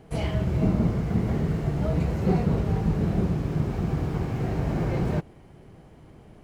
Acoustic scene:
subway